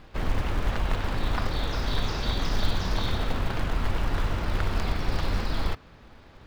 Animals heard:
Ovenbird, Pine Warbler